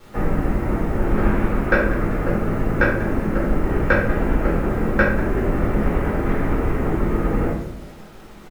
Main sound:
valve